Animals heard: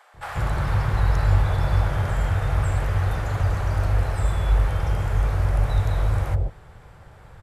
American Goldfinch, Black-capped Chickadee, Common Yellowthroat, Song Sparrow